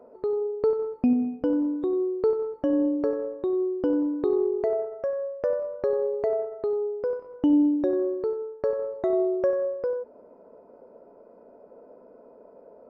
night ringtone/alarm sound
melancholic, mobile, musical-box, song, cell, ring-tone, melody, music-box, cute, telephone, musical, cellphone, loop, night, ambient, musicbox, music, alert, dream, ringtone, sample, tune, simple, ring, dreamlike, android, sad, easy, phone, bgm